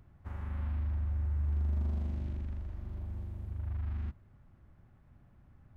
Future Ambience Background. Cinematic Ambience Background. ambience atmosphere background effect electronic future fx pad processed sci-fi sfx sound-design synth
Album: Cinematic